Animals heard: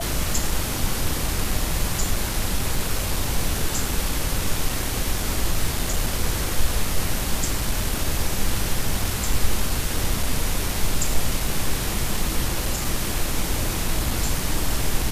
Eastern Chipmunk